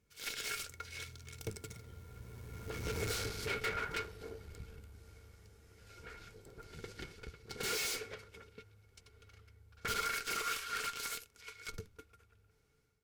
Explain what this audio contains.
paper crumble rip
Several variations of paper crumbling, ripping, and falling onto a carpet.
paper, tear, crumble, rip